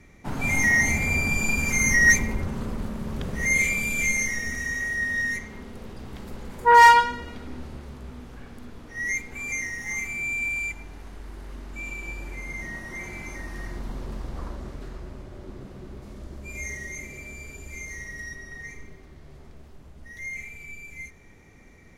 knife sharpener
this audio was recorded in Cali, The whistle sound is made by a man while riding his bicycle around the neighborhood. El afilador de cuchillos en Cali. un sonido en vía de extinción.
calle, cali, field-recording, city, extintos, afilador, grinder, knife, colombia, sonidos, street